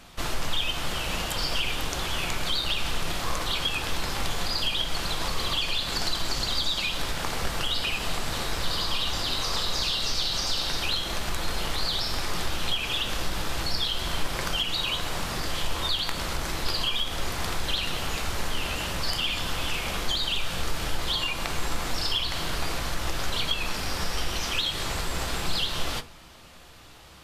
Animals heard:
Black-and-white Warbler, Black-throated Blue Warbler, Blackburnian Warbler, Common Raven, Ovenbird, Red-eyed Vireo, Scarlet Tanager